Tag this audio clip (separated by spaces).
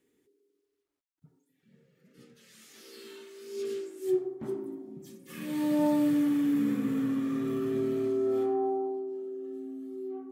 dark flickr noise reverb superball timpani unprocessed wind